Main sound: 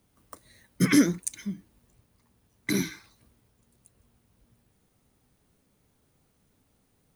throat clearing